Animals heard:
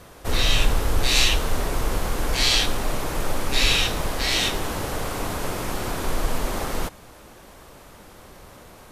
Steller's Jay